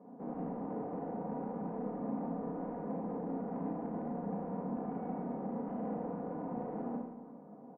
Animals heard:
Hermit Thrush